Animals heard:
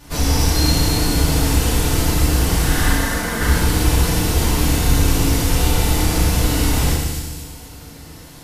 Black-throated Green Warbler, Hairy Woodpecker, Red-eyed Vireo